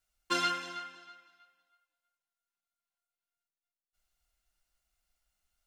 Generic unspecific arftificial sound effect that can be used in games to indicate something was achieved or a message with good news happened
game, achievement, effect